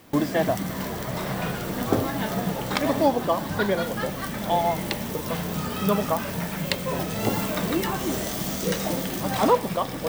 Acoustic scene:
restaurant